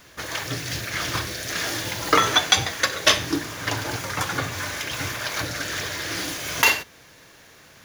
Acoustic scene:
kitchen